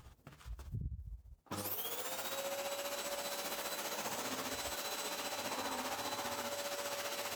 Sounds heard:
footsteps, vacuum cleaner